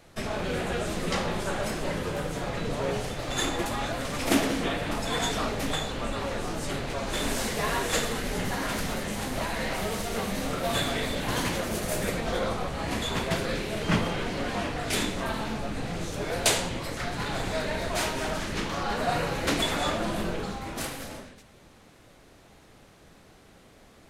Coffeeshop in Vienna, Austria
Inside a coffee shop in Vienna, Austria. Voices, Ambience. XY recording with Tascam DAT 1998, Vienna, Austria
Vienna, Voices, People, Austria, Atmosphere, Coffee